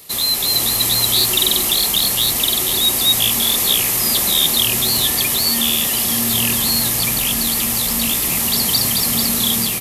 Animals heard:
Eurasian Skylark